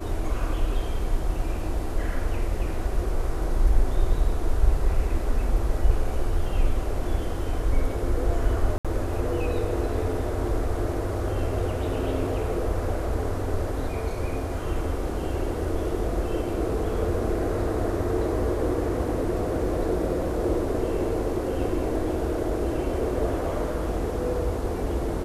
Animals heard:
American Robin, Mourning Dove, Red-bellied Woodpecker, unidentified bird